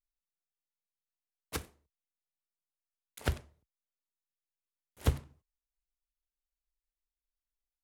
Dropping Compost Bag on Floor
Recording of me dropping a compost bag on the floor.
Low Thud.
Recorded with a Zoom H4N Pro field recorder.
Corrective Eq performed.
This could be used for the action the sound suggests. I also used it (with high end removed), to represent someone dying and falling on the floor.
drop, heavy-thud, hit, compost, dying, bag, thud, low-thud, impact, fall, dropping, body-fall, floor, death, heavy, compost-bag, body